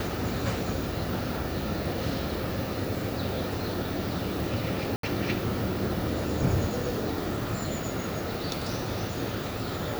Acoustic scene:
park